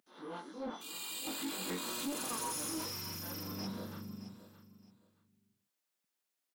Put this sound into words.
radio shudders20x
grm-tools, radio, shudder, sound-effect